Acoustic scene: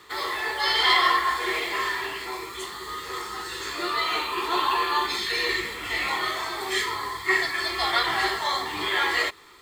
crowded indoor